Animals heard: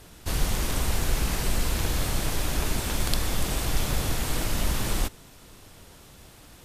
Winter Wren